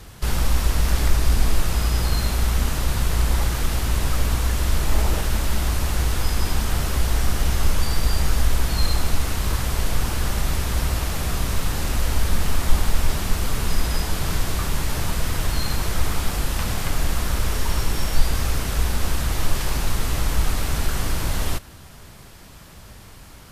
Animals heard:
Black-throated Green Warbler, Hermit Thrush